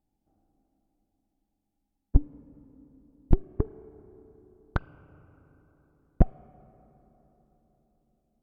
The Doepfer A-108 VCF8 is pinged via a short gate form the Korg SQ-1.
I used the BP output and added spring reverb.
Recorded using a Zoom H5 and processed using ocenaudio.